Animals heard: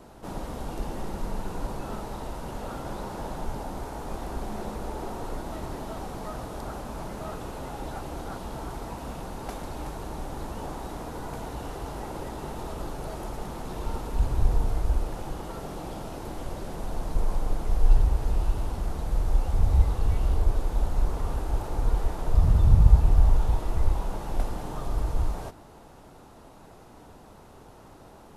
Canada Goose